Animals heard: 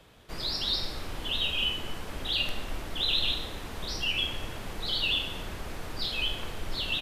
Red-eyed Vireo